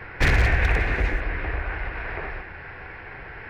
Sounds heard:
explosion